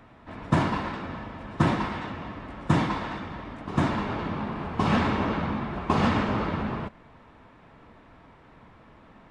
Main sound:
hammer